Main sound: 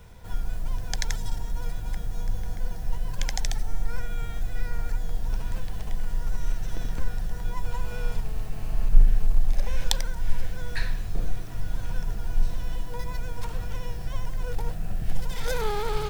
mosquito